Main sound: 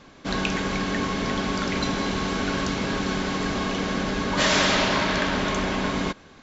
pump